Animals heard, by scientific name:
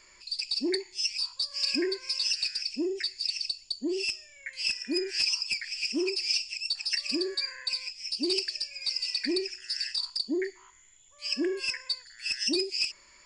Dendropsophus minutus, Dendropsophus nanus, Leptodactylus labyrinthicus, Leptodactylus podicipinus, Physalaemus albonotatus, Pithecopus azureus, Scinax fuscovarius